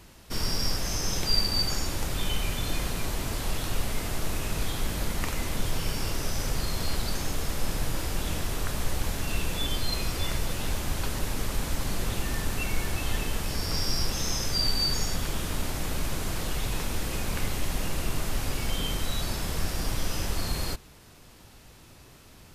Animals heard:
American Robin, Black-throated Green Warbler, Hermit Thrush